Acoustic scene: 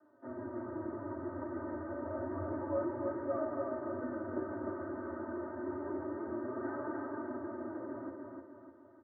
crowded indoor